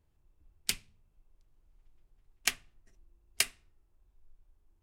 school bus truck int switches on off various
off, truck, switches, school, bus, int